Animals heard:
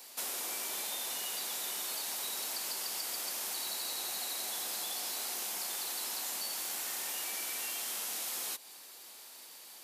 Black-throated Blue Warbler, Hermit Thrush, Ovenbird, Winter Wren